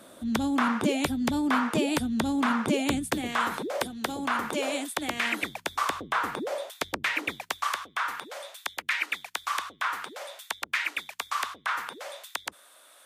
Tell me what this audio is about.
coming dance
a song for dance
120bpm, beat, break, breakbeat, distorted, drum, funk, hip, hop, loop, sfx, trace